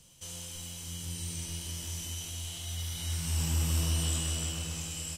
Toy Engine Flying Around
The engine rotor motor noise of a small RC helicopter. Flying around the front stereo recording microphone.
Recorded with Zoom H2. Edited with Audacity.
vehicle, flight, mechanic, flying, remote-controlled, mechanism, robotic, helicopter, mechanical, quadcopter, heli, hydraulic, engine, circling, motor, drone, play, cyborg, movement, robot, plaything, copter, stereo